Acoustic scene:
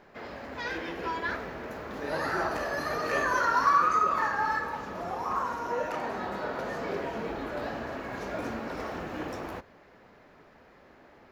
crowded indoor